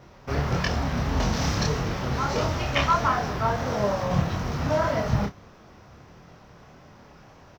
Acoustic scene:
residential area